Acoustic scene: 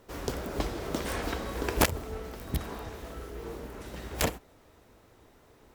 subway station